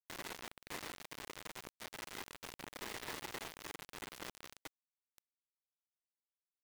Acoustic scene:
street